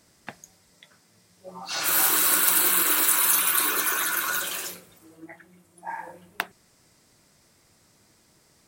water tap
ba, bathroom, llave, tap, turn